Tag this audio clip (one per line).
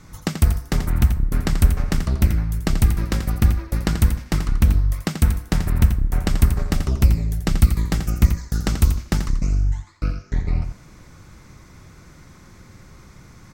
beats
reggaeton
song
beat
music